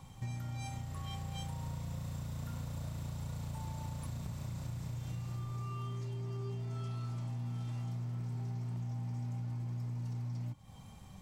Machine Music Box
This is a piece I created combining the sound of my mother's music box being wound and played twice, alone with two projection machines, and a parrot harmonic that my father gave me.